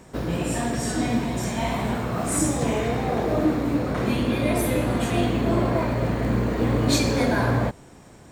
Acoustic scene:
subway station